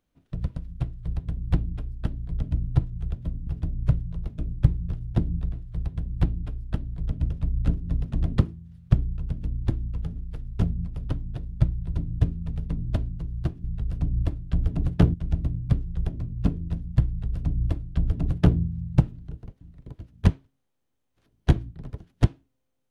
For this I mixed a low (-12 semitones) and a normal (unedited) version of the 17 inch drum. Playing a beat at 120 bpm. No reverb. 1 rhythm by hand, 1 with fingers and hand, and one with mallet.
Recorded with a SM58 in a sound-treated room.